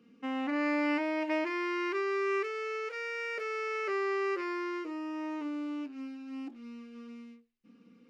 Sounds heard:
wind instrument and woodwind instrument, musical instrument, music